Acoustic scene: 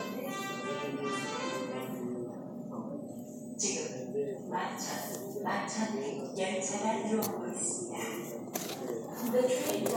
subway station